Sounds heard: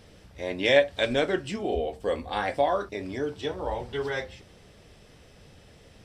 fart